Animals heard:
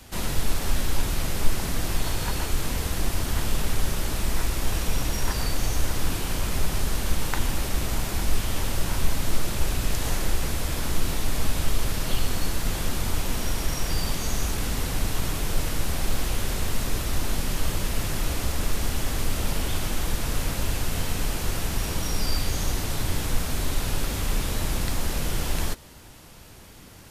Black-throated Green Warbler